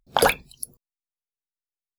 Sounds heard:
drip, liquid